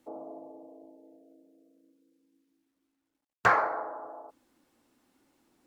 timpano, 71 cm diameter, tuned approximately to A.
played with a yarn mallet, on the very edge of the drum head.